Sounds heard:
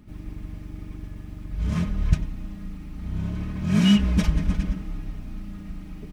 accelerating and revving and vroom, engine